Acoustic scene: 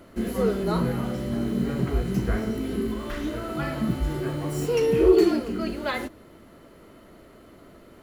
restaurant